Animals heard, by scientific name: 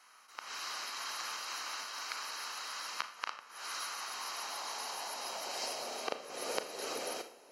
Tettigonia viridissima